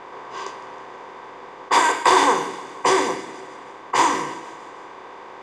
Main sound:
throat clearing